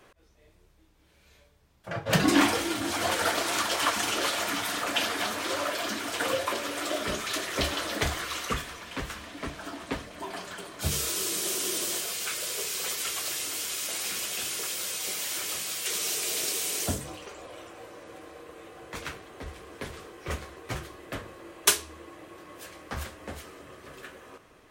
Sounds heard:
footsteps, light switch, running water, toilet flushing